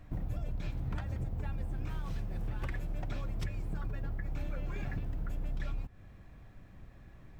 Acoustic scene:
car